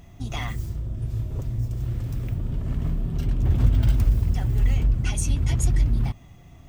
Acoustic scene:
car